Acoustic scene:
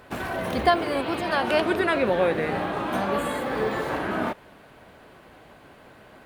crowded indoor